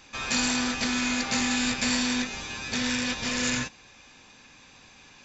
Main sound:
slide rail